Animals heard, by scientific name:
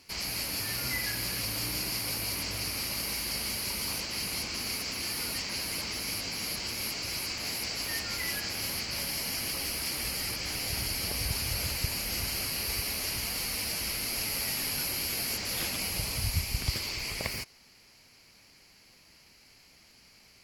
Cicadatra atra